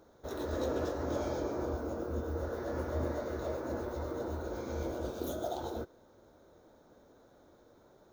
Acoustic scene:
restroom